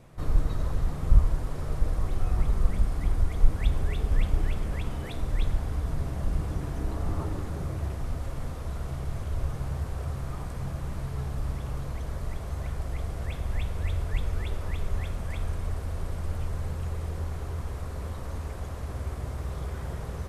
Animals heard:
Canada Goose, Northern Cardinal